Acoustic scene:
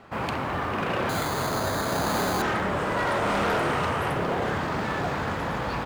residential area